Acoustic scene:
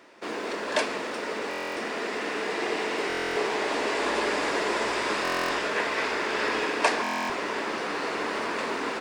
street